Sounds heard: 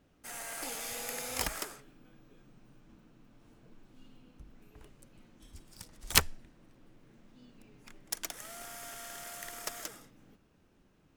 camera, mechanisms